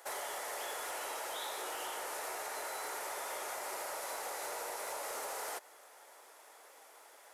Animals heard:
Scarlet Tanager